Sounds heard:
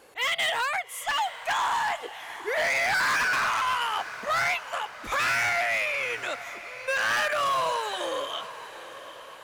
screaming, yell, human voice, shout